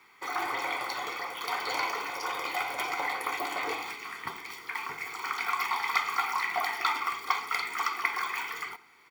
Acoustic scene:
restroom